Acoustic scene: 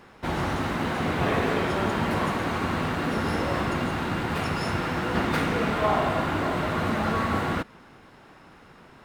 subway station